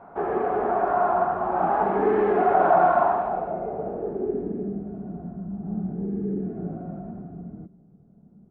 Benfica - stadium
The sound of football match in a stadium.
football, match